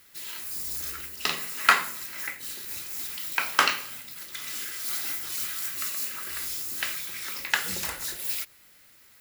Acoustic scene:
restroom